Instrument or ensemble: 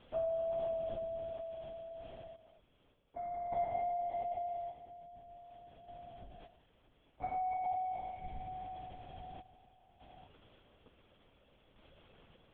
electric guitar